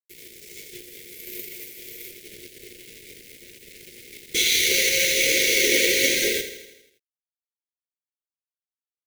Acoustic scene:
subway